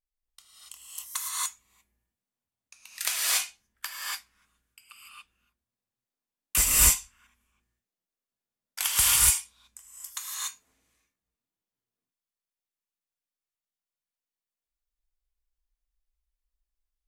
chambering my springfield 1911 .45acp